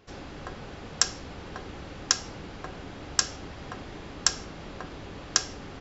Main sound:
valve